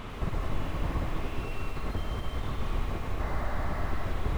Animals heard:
Hermit Thrush, Ovenbird, Red-eyed Vireo